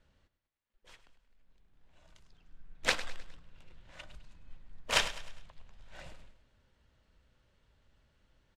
working with a shovel
shovel, panska, garden